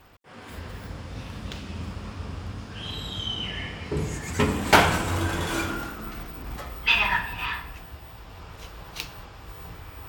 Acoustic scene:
elevator